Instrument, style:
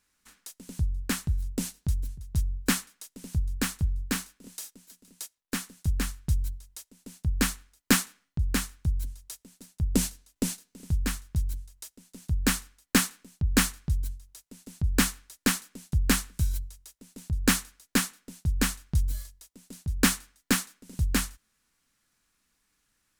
drum kit, funk